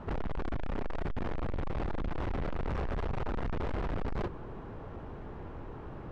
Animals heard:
Black-throated Blue Warbler, Red-eyed Vireo